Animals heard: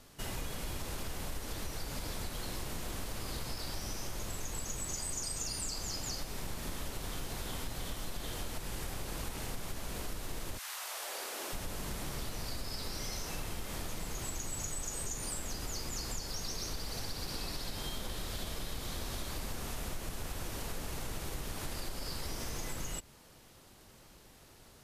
Black-throated Blue Warbler, Blackburnian Warbler, Canada Warbler, Hermit Thrush, Nashville Warbler, Ovenbird, Pine Warbler